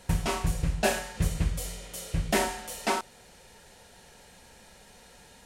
Rock beat loop 5 - hiphop ride hangsnare
Kinda hiphopish. Ride cymbal and hanging (late) snare.
Recorded using a SONY condenser mic and an iRiver H340.